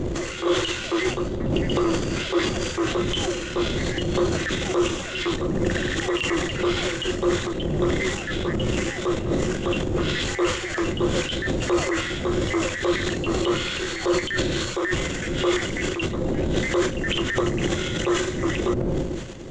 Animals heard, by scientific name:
Boana bischoffi, Boana faber, Physalaemus cuvieri